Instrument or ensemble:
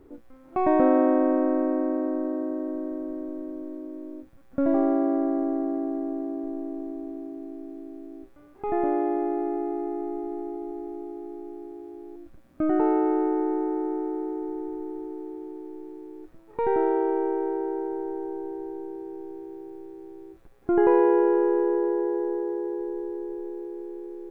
electric guitar